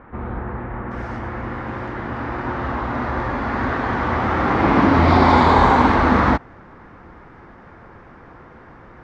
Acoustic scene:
street